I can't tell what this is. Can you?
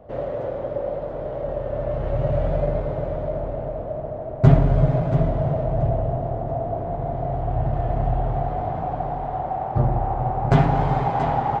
SSL Wind
A combination of a SSL plug-in and an Apple Loop. I took a Apple Loop of orchestral drums and put them through the SSL Orcism-X Plug-in...and you have weird sounding wind. Enjoy!